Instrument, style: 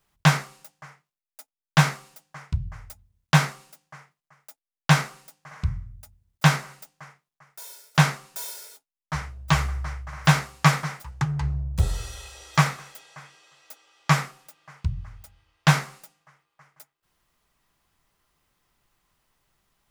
drum kit, country